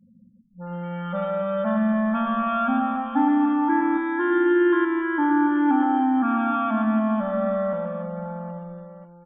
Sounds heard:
wind instrument and woodwind instrument, musical instrument, music